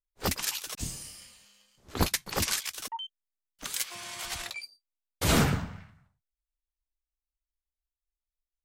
Scifi Weapon 2
army, weapon, reload, military